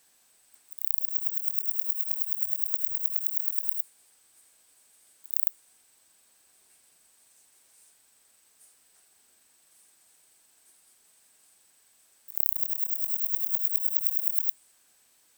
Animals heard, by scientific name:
Parnassiana chelmos